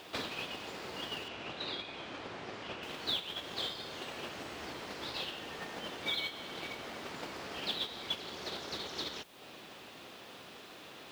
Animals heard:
American Robin, Blackburnian Warbler, Blue-headed Vireo, Hermit Thrush, Ovenbird, Red-eyed Vireo